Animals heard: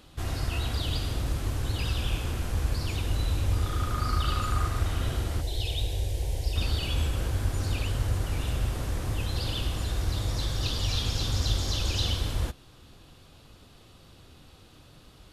Ovenbird, Red-eyed Vireo, unidentified bird